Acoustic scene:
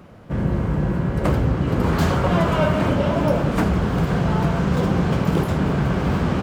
subway